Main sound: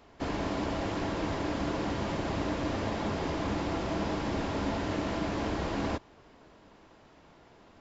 fan